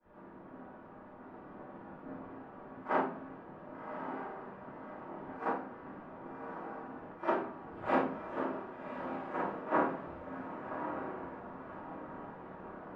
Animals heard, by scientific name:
Poecilimon nonveilleri